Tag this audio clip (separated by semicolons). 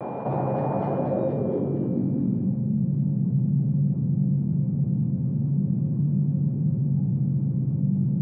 bird; home; thailand; traffic